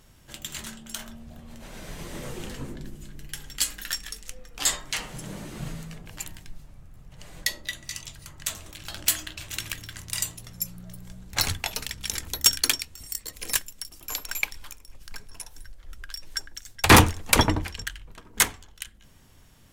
Open Gate and Door
Opening of safety gate and door
Door, Opening-door